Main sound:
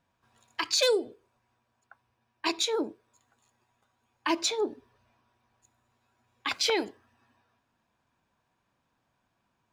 sneeze